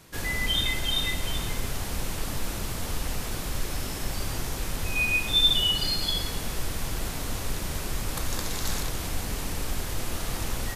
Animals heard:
Black-throated Green Warbler, Hermit Thrush